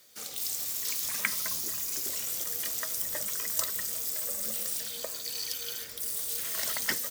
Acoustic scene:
restroom